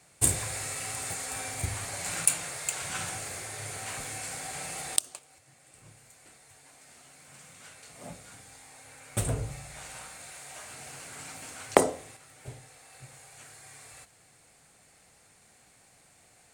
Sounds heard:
cutlery dishes, running water, vacuum cleaner, wardrobe drawer open close